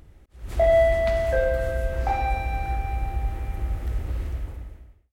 Signaali, äänimerkki, kolmiosainen / Signal, three-part, before an announcement or a call at a small railwaystation (Joensuu)
Kuulutusta edeltävä kolmiosainen äänimerkki pienellä rautatieasemalla (Joensuu).
Paikka/Place: Suomi / Finland / Joensuu
Aika/Date: 22.03.1987
Kuulutus, Station, Railway, Yle, Railwaystation, Asema, Finnish-Broadcasting-Company, Finland, Merkki, Signaali, Tehosteet, Yleisradio, Suomi, Field-Recording, Announcement, Signal, Soundfx, Rautatieasema